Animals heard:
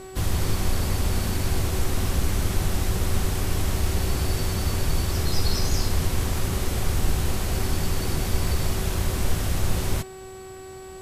Dark-eyed Junco, Magnolia Warbler